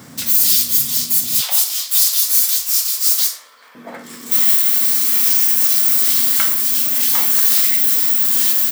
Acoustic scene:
restroom